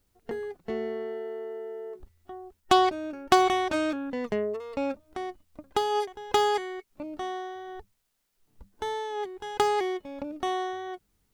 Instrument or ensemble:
acoustic guitar